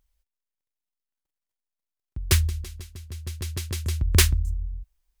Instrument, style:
drum kit, funk